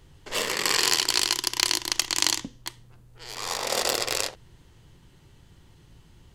Foley recording of a goose-neck reading lamp lamp (you can bend it into any position and it will stay that way) mounted to a bed in a hotel room. Features a lot of groaning, clicking, bending, stretching, etc. Could be used for rope torsion sfx, pitched down for metal stress / strain / fatigue, clicking elements could be used for creature sounds.